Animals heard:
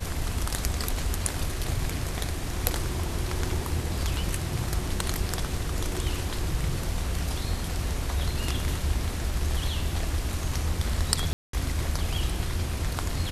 Red-eyed Vireo